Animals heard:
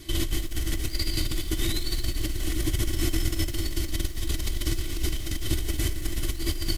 Black-throated Green Warbler, Eastern Wood pewee, Ovenbird, Scarlet Tanager